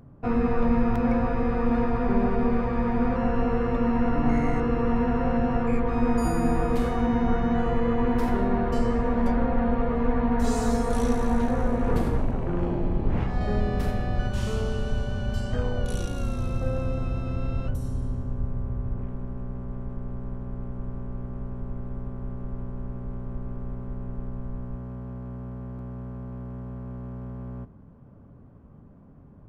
Paranoia Landing 2
This was originally a project for a class were I used a MIDI controller to input controller messages into a Korg NSR5 synthesizer. This is what I came up with it's all done with sliders and knobs. Enjoy!
Slightly different than the first one.